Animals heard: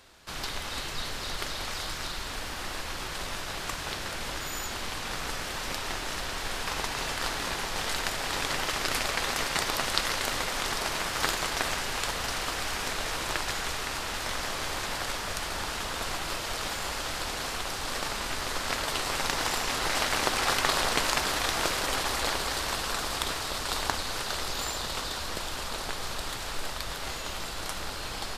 Cedar Waxwing, Ovenbird, Red-eyed Vireo